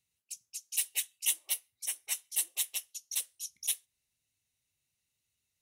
Angry Squirrel on Deer Mt
We startled this little guy coming down Deer Mountain yesterday.
He was no happy!
forest, nature, field-recording, squirrel, angry